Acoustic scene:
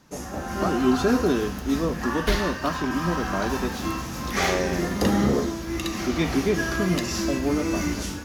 restaurant